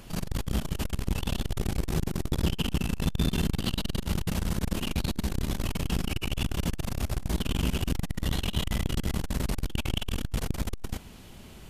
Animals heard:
Hermit Thrush, Red-eyed Vireo